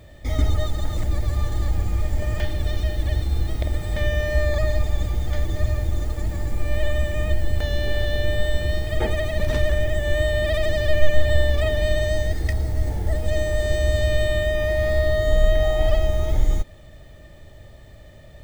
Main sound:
mosquito